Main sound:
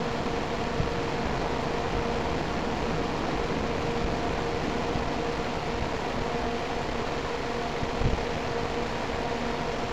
fan